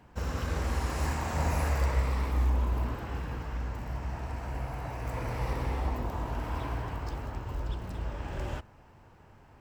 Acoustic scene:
street